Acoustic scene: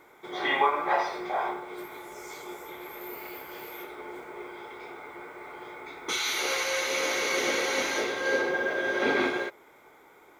subway